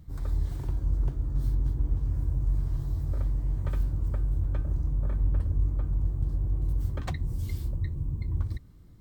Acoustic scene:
car